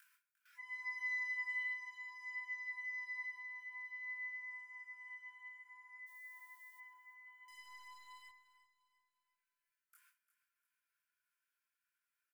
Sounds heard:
wind instrument and woodwind instrument, musical instrument, music